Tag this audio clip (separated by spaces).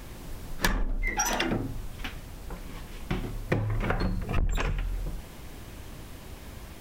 Chimney Door House